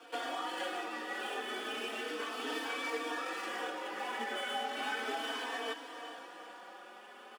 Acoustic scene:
park